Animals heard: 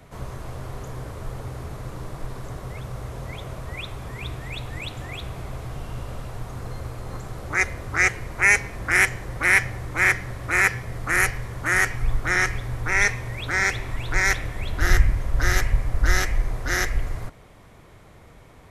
Mallard, Northern Cardinal